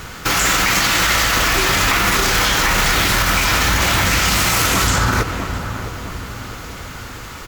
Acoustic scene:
restroom